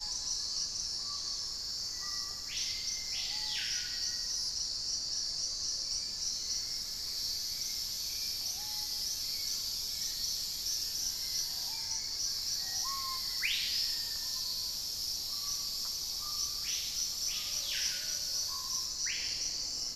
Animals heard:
Black-faced Antthrush, Cinereous Mourner, Dusky-throated Antshrike, Fasciated Antshrike, Hauxwell's Thrush, Plumbeous Pigeon, Screaming Piha, Wing-barred Piprites